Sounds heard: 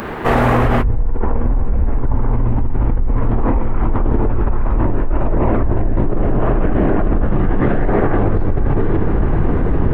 aircraft, vehicle